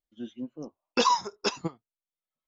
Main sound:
cough